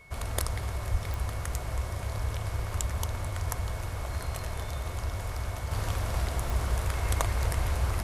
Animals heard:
Black-capped Chickadee, White-breasted Nuthatch